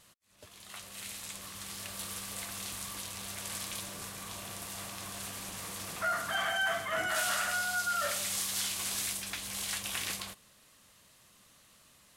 Watering the Plants with water pump sound
Watering plants with a hose pipe with water pump sound.
Farm, Field-Recording, Watering-Plants